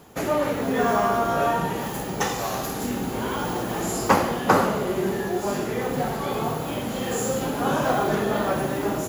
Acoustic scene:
cafe